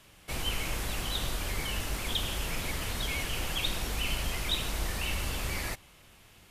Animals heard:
American Robin